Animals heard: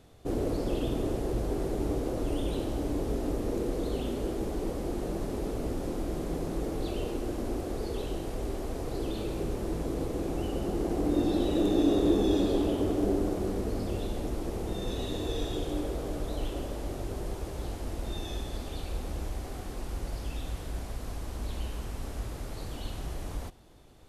Blue Jay, Red-eyed Vireo